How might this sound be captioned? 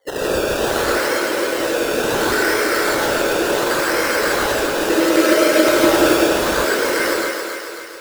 Sound of a Mustang GT500. Recorded on the Roland R4 PRO with Sennheiser MKH60.
stopping, car, fast, GT500, mustang, passing-by, starting, drive, engine, mkh60